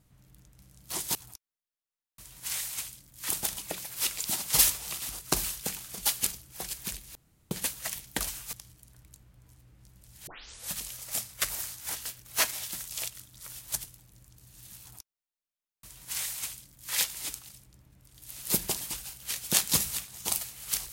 Running Footsteps on Grass
Foley recordings of running through grass and/or leaves.